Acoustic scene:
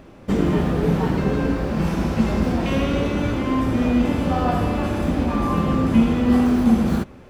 cafe